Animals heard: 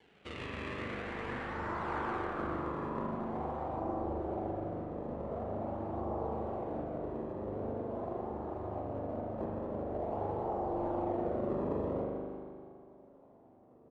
Rufous-capped Warbler